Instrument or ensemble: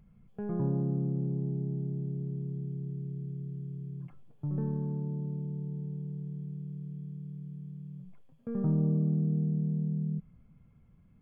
electric guitar